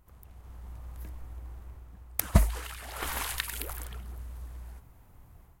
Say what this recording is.
stone in the water 080117-002 drop
stone in the water recorded in zoom H4n
water, field-recording, nature, sea, zoom, waves, ambient, stone, drop